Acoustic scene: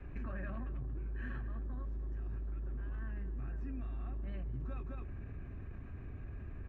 car